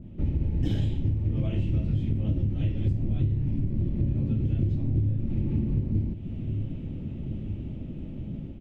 inside the 'cremallera' of núria, a little train climbing the Pyrenees mountains
here with the driver and another guy talking